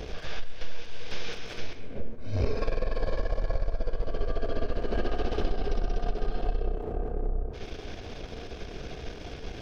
Cthulhu growl
Made in Audacity by doing a cheesy "Grr" into the mic
Send me a link to your project too! I love seeing how stuff gets used!
Cthulhu, snarl, fantasy, creatures, beast, growling, animal, voice, dinosaur, moan, groan, undead, growls, beasts, vocalization, demon, evil, demonic, dragon, roar, growl, horror, creepy, creature, zombie, monster, daemon, scary